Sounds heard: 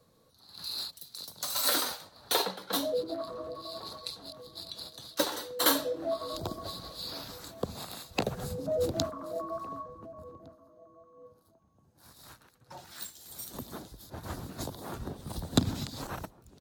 cutlery dishes, keychain, phone ringing